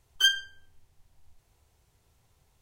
violin spiccato G5
violin, spiccato